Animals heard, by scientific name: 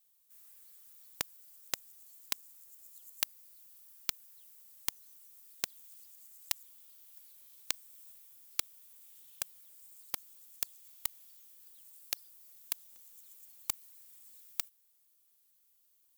Poecilimon jonicus